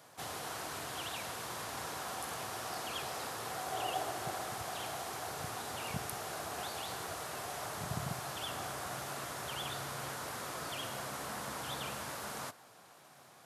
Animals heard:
Red-eyed Vireo